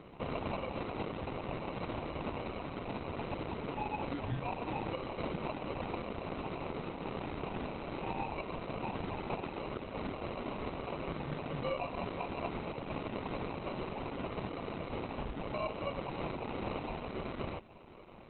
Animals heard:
Chestnut-sided Warbler, Hermit Thrush, Mourning Warbler, Red-eyed Vireo